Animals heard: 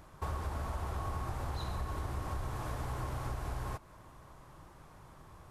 American Robin